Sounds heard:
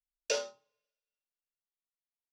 cowbell, bell